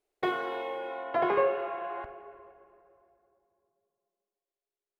Sci-Fi tannoy sound effect
reel to reel piano kinda thing.
alien, android, application, computer, gadget, galaxy, game, interface, mechanical, Outer-Space, robotic, Sci-fi, space, spaceship, station